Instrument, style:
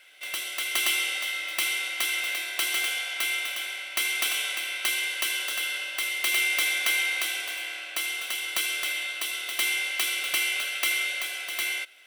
drum kit, jazz